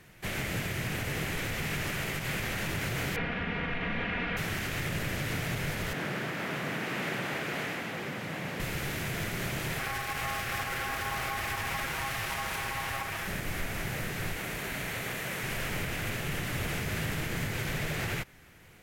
Recorded in Destin Florida
Close-up of waves rolling onto shore.